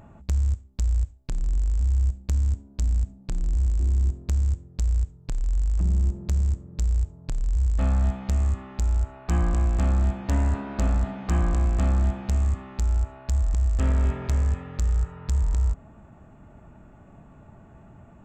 dramatic and minimalist theme with psychadelic salsa piano and some kind of sub dub bass
You can use the full version, just a piece of it or mix it up with 8 bar loopable chunks.
video, danger, game, electro, promise, music, bass, synth, loopable, pact, salsa, piano, loop, psychadelic, dramatic, drama, dub, phantom, sub, retro, theme, circus